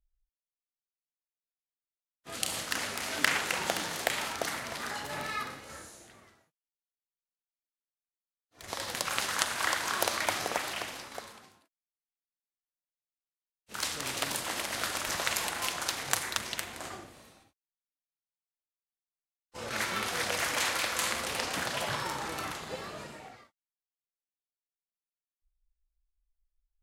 190627 clapping crowd a scatter of applause
crowds with fewer clapping
clapping, applaud, applause